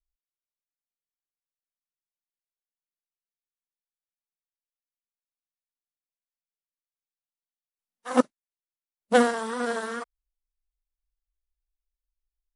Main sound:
insect buzz